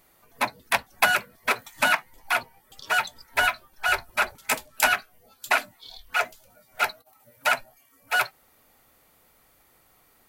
CD Seeking, faint mouse clicks
cd drive in USB disc drive (repackaged "hp DVDRAM GU90N" laptop drive) seeking around music but cut to just the seek noises, some mouse clicks may be heard but most of them have no clicks
recorded on Blue Yeti in omnidirectional mode and denoised in RX 8
cd, cdr, cd-rom, computer, disc, dvd, seek, whirr